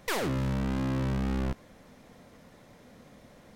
gabba long 007+
distortion, gabba, kick